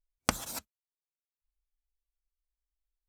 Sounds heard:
writing, domestic sounds and home sounds